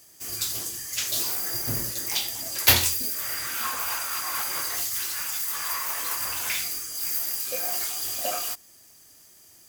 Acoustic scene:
restroom